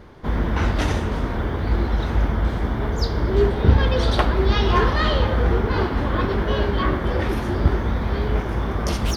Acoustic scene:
residential area